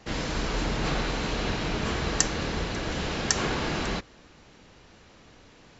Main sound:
valve